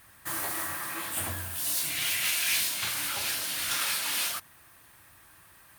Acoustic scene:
restroom